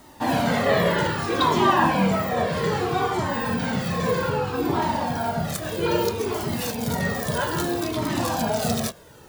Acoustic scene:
crowded indoor